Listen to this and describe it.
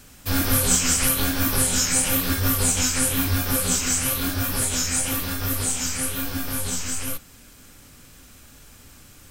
FactoryFusionator 4a: Machinery used to mfg transportation pods for the SynGlybits.
Factory, Fusion, futuristic, sci-fi, strange, synthetic, unusual, weird